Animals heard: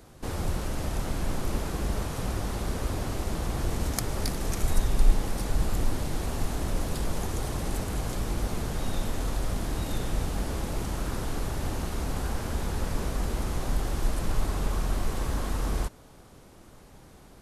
Blue Jay